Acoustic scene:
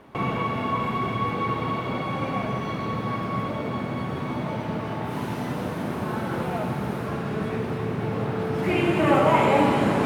subway station